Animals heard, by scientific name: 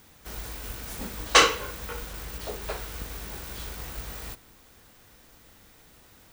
Leptophyes boscii